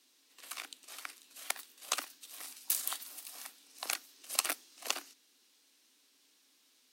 The sound of someone/something digging in the ground, at intervals hitting a rock every now and then.